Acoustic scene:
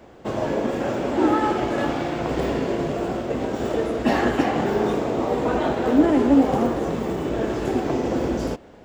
crowded indoor